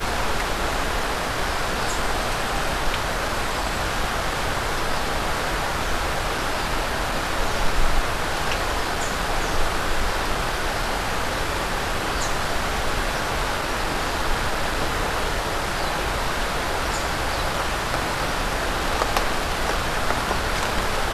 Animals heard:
Rufous-capped Warbler